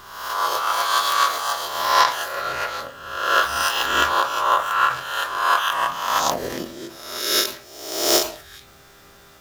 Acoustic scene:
restroom